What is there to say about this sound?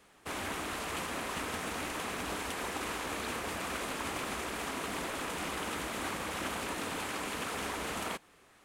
Stream Waterfall Wales
This is a recording of small waterfall, about 3ft drop, in a stream near Rhos, Wales. We had had heavy rain overnight so it was in full flow. To me it also sounds like heavy rain falling. Recorded on Zoom H4N Pro. There is some handling noise at the beginning and end.